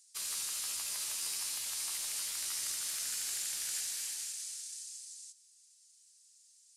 Industrial Texture (130)
130bpm, Ambient, Dark, Deep, drone, Industrial, Pad